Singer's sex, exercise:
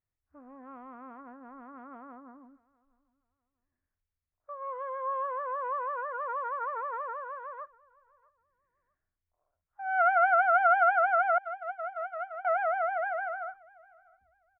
female, long tones